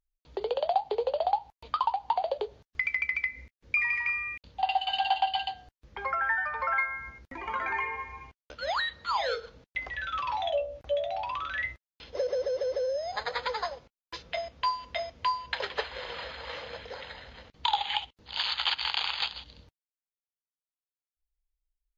Various sound effects from children's toys edited together. All are on a low quality speaker, but are usually unique. All spoken word sounds as well as specific things like laughs or animal sounds are in different sounds. They range from real sounds like cowbells and car horns to blings and ascending synth sounding noises for a correct answer. (some tags describe one or two sounds in a long list, so listen to all of them if you're looking for something specific)